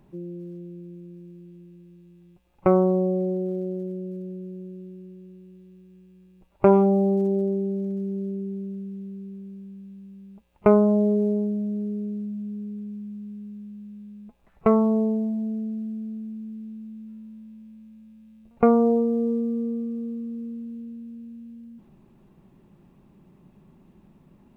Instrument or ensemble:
electric guitar